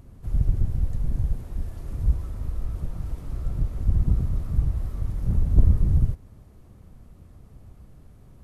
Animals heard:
Canada Goose